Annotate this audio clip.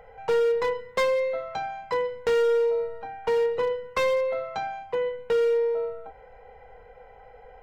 Song4 PIANO2 Do 4:4 80bpms
bpm, Chord, Do, Piano, rythm